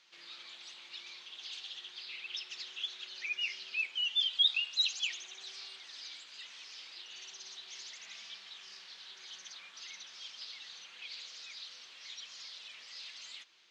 Birds in olive Grove In spain
Stereo recording of ambient sounds at the edge of an olive grove in southern Spain
I EQed down some of the vehicle sounds so this is mainly focused on bugs and birds
would recommend combining with your favorite wind sound to round out the low end
recorded with a pair of sm81's on an SD 702
ambient, birds, chirping, countryside, olive-grove